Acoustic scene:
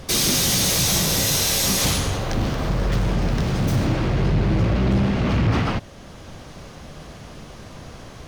bus